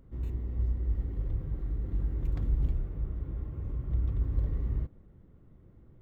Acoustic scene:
car